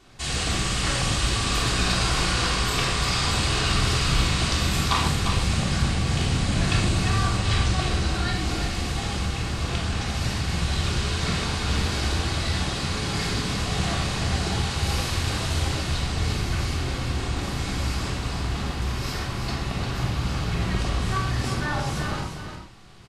Selecting a Christmas tree with a DS-40.